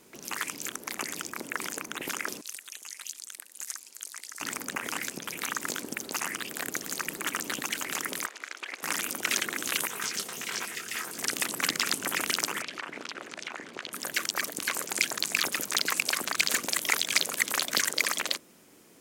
smeks1 cleaned ms1-50-80-100
Short processed sample of mouth-sounds, in Dutch 'smeks'